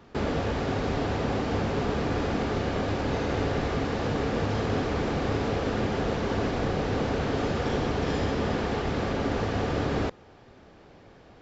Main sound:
fan